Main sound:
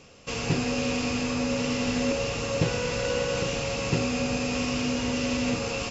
slide rail